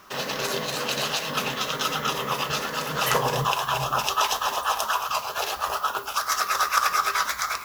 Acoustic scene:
restroom